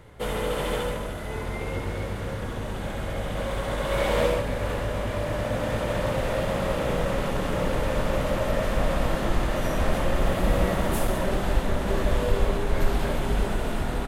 Engine Diesel Train Drive
A Diesel Train Idling and Driving.
Recorded with a Zoom H4N